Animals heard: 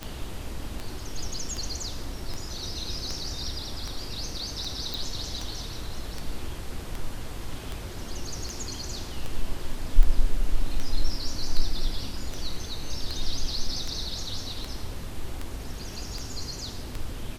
Chestnut-sided Warbler, Eastern Wood pewee, Indigo Bunting